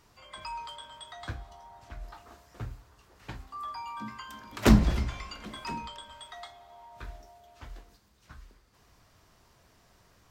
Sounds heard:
footsteps, phone ringing, window open close